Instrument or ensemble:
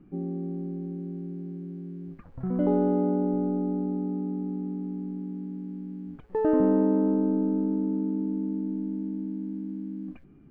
electric guitar